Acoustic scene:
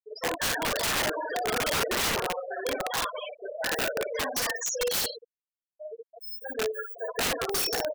bus